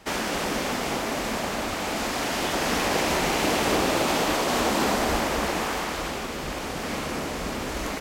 waves beach medium close